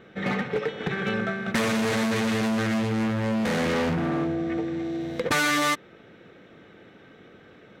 test electure
Testing the DS-40 in various USB class settings to determine if the unit can work as a cheap USB interface. Various settings of mic sensitivity and USB setting.Electric guitar direct from processor thru unit via USB to laptop. Using lecture mode microphone sensitivity setting.
guitar, test, usb